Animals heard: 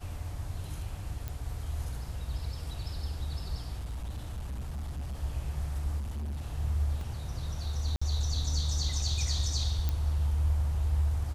Common Yellowthroat, Ovenbird